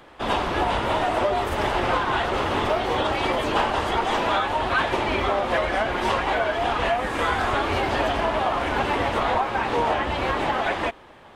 Simulação de um modelo de aparelho mais antigo, sem programação para distinguir sons “mais importantes”, faz com que a ampliação do ruído do comboio e das pessoas a conversar ao mesmo tempo.
rudo, comboio, conversa